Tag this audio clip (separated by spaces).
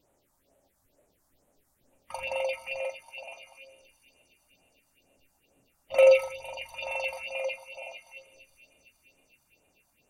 Contraption Recording Spring